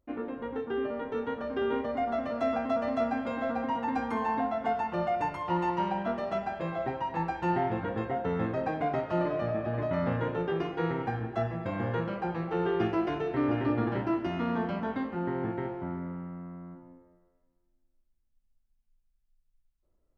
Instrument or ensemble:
solo piano